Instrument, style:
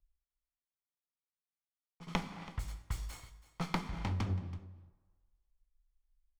drum kit, funk